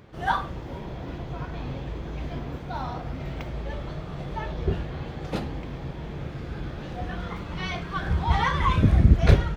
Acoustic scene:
residential area